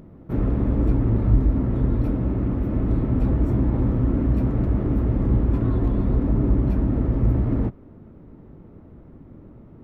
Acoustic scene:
car